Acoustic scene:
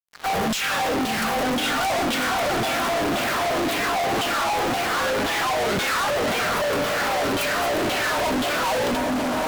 park